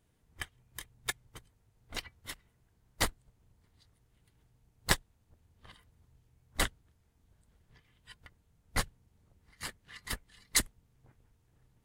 Digging with shovel
Digging with a shovel for about a minute.
clang, hit, shovel, swing